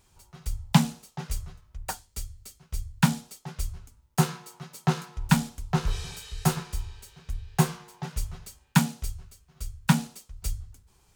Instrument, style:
drum kit, rock